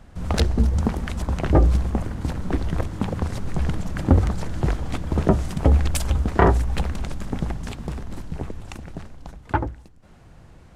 Footsteps along the concrete path and a passing tram
walk, steps, walking, city, footsteps